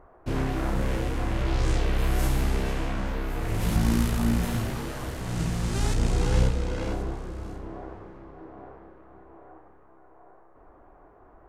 sfx3 Model Pro+Mini C-4
1) VSTi Elektrostudio Model Pro + reverb + flanger + delay + equalizer + exciter
2) VSTi Elektrostudio Model Mini + delay + flanger
effect, Elektrostudio, Mini, Model, Pro, sfx, vsti